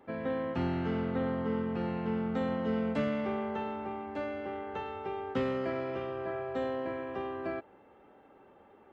free music for projects - made with vst instruments